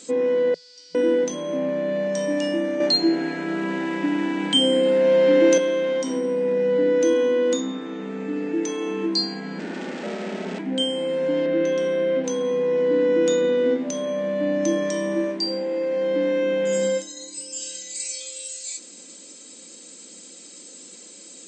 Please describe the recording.
3.15.16 - Peaceful Melody
A short composition that can be used as a peaceful fairy tale melody.
clarinet, fairytale, garageband, harp, instrumental, melody, music, peaceful, strings